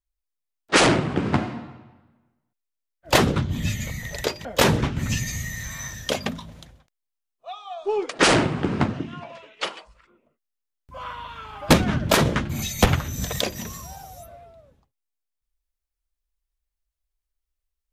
Artillery Shots
arm, arms, army, artillery, bang, black-powder, boof, boom, cannon, explosion, explosive, howitzer, ka-bang, kabang, ka-boom, kaboom, ka-pow, kapow, military, pow, shooting, strategic, tactical, weapon